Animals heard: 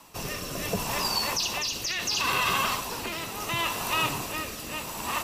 Silvery-cheeked Hornbill